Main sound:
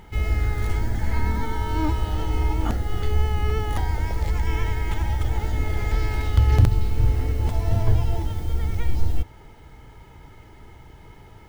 mosquito